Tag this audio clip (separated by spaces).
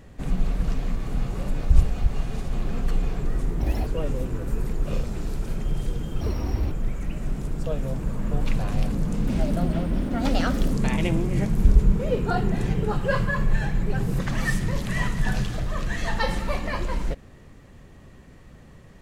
machines street temples thailand